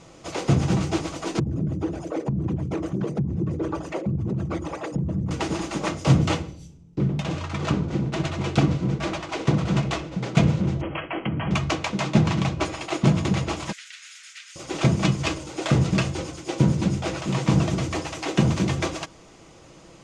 110611-000 bateria rehearsal mangueira style
Samba batucada rehearsal at the Berlin Carnival of Cultures June 2011(Karneval der Kulturen). The band is playing the rhythm style of the Samba school of Mangueira from Rio de Janeiro, Brazil. Zoom H4n
bateria, batucada, berlin, carnival, drum, escola-de-samba, karneval, percussion, rio, samba-rhythm